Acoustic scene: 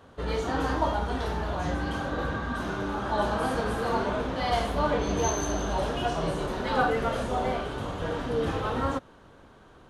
cafe